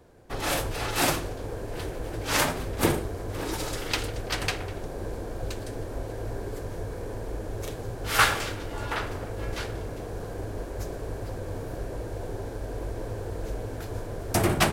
recording myself shoveling coal into a flame in a smithy.
stone, coal, smithy, industrial, room-noise, room-tone, inside, shovel